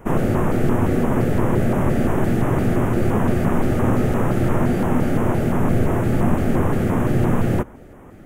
Ambience and Hourly Bell Chimes - UA
-University of Arizona main strip ambience, plus hourly bell chime at 6PM near end of audio recording.